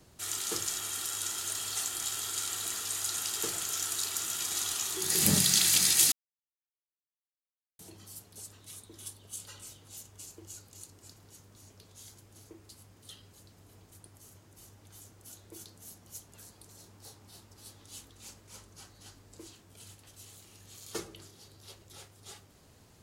Shave with foam and blades
Recording: Tascam DR-1